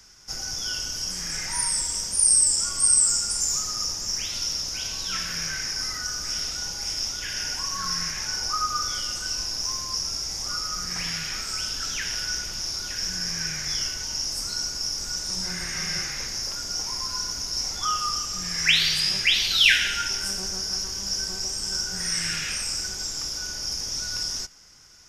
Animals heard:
Screaming Piha, White-throated Toucan